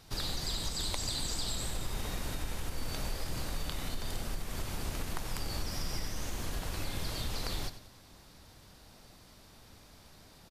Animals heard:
Black-and-white Warbler, Black-throated Blue Warbler, Eastern Wood pewee, Ovenbird, White-throated Sparrow, Wood Thrush